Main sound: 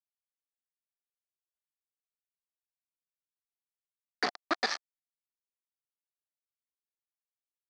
cough